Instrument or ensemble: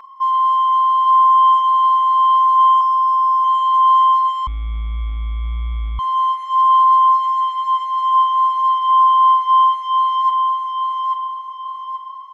baroque soprano recorder